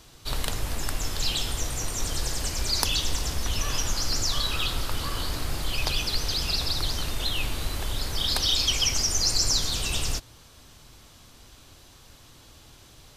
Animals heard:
Chestnut-sided Warbler, Mourning Warbler, Red-eyed Vireo, Tennessee Warbler, Yellow-rumped Warbler